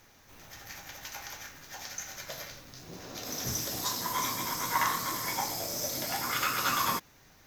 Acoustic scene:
restroom